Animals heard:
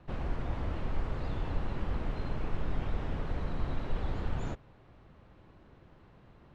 Black-capped Chickadee, Red-eyed Vireo, Winter Wren